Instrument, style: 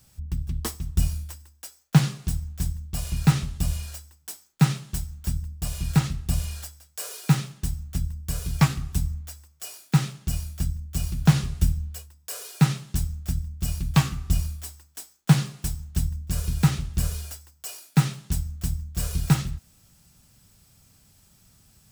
drum kit, hiphop